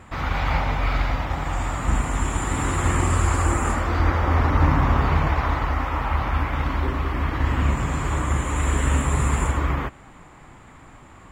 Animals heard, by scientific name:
Tettigonia cantans